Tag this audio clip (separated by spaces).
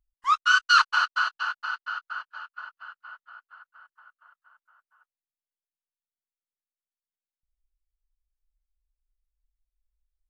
efx sound effect